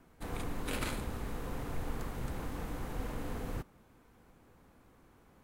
Recorded indoors with a Zoom H4n Pro Handy Recorder 6 inches away from my mouth. Crunching sounds from 1 Calbee Shrimp Chip.